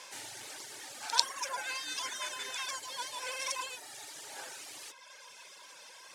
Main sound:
mosquito